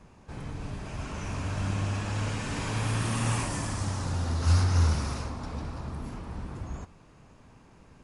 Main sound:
truck